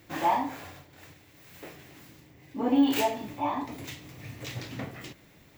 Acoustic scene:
elevator